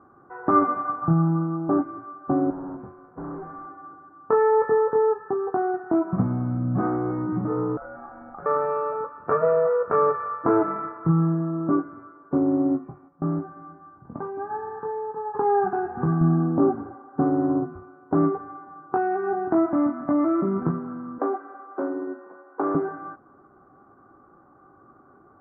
Telecaster midnight Blues st2
This is my second midnight blues improvisation on my hand-made telecaster. Clean signal with reverb, free tempo, Em tonality. Some little bit of lo-fi sound.
Enjoy.
blues, clean, electric, electric-guitar, experimental, free-tempo, guitar, improvisation, lo-fi, melodically, music, reverb, sound, telecaster